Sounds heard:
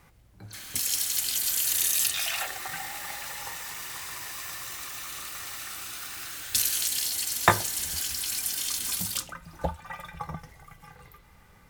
fill (with liquid), sink (filling or washing), liquid, domestic sounds and home sounds